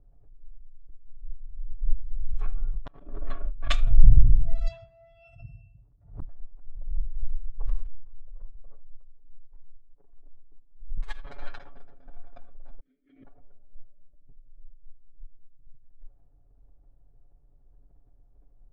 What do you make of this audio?
Metal Door
A wrought iron gate in Tzia